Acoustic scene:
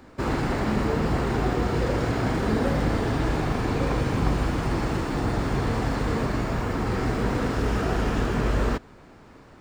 street